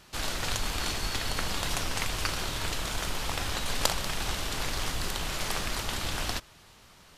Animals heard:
Black-throated Green Warbler